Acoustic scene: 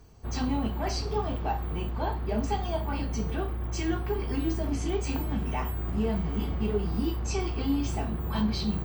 bus